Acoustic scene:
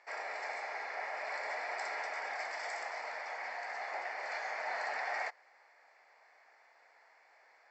bus